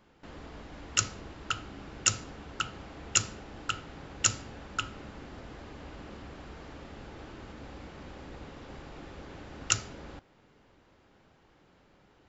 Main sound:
valve